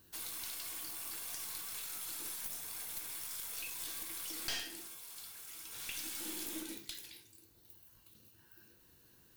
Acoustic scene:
restroom